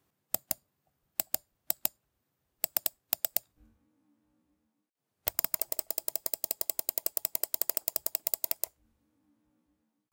Mouse, variety of clicking
Different speeds of clicking the mouse button.
computer, mouse